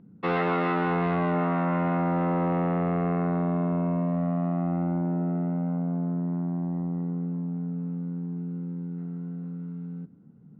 Two octaves of guitar power chords from an Orange MicroCrush miniature guitar amp. There are two takes for each octave's chord.
power-chords, amp, guitar, distortion